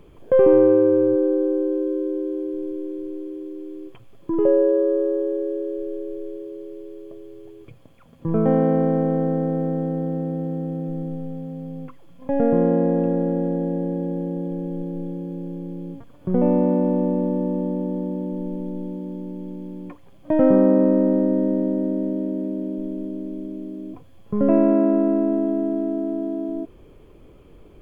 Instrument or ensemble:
electric guitar